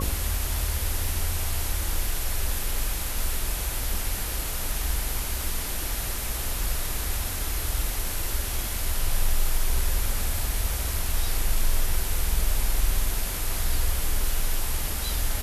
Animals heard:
Hawaii Amakihi